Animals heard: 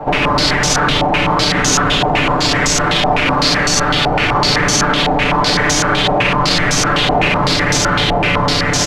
Black-throated Green Warbler, Golden-crowned Kinglet